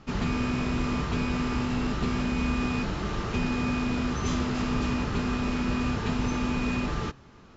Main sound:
slide rail